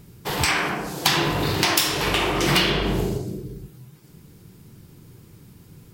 Locking metal door.
lock-door, locking-door, metal-door